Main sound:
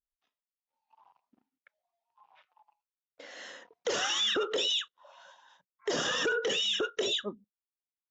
cough